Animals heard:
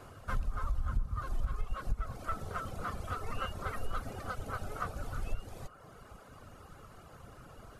Canada Goose